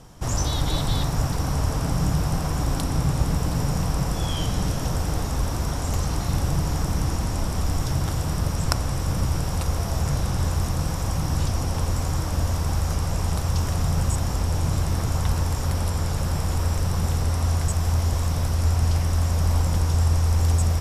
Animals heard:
Black-capped Chickadee, Blue Jay, unidentified bird